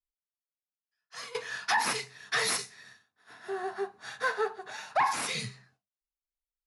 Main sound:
sneeze